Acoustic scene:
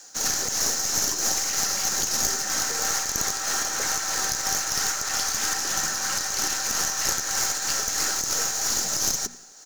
restroom